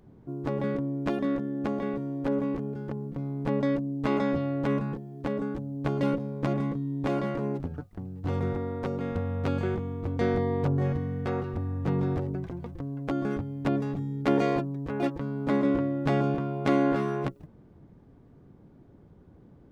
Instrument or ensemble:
acoustic guitar